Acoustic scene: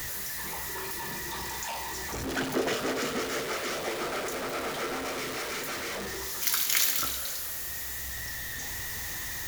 restroom